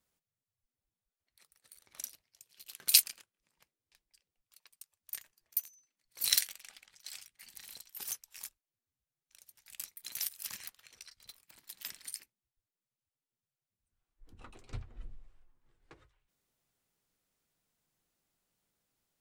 large keychain with all kinds of material - plastic & metal, falling into my hands.
clink, dink, keys, metal, tink